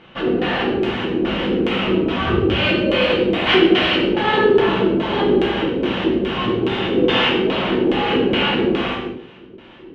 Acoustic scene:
subway station